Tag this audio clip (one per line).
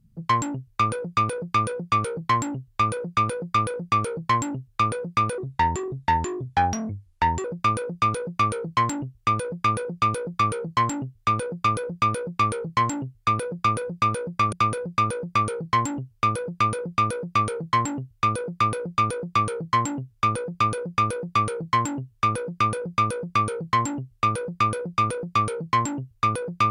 Analog
Modular
Synth
W0